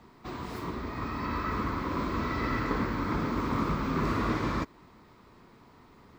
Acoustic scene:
residential area